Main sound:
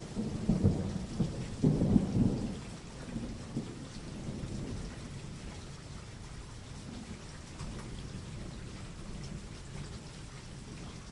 thunder